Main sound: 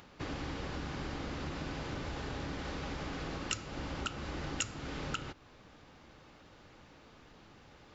valve